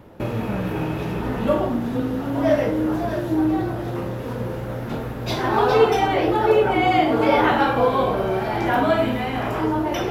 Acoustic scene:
cafe